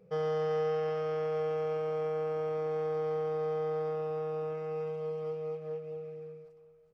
Baritone eb3 v105
The third of the series of saxophone samples. The format is ready to use in sampletank but obviously can be imported to other samplers. The collection includes multiple articulations for a realistic performance.
sax, vst, woodwind, jazz, sampled-instruments, baritone-sax, saxophone